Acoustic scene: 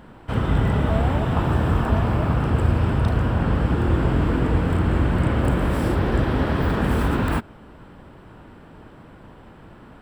residential area